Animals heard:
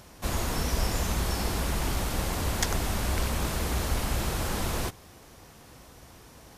Brown Creeper